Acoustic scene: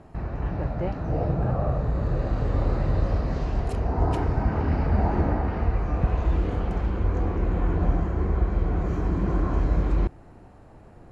residential area